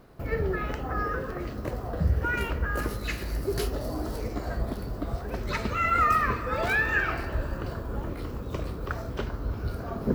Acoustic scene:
residential area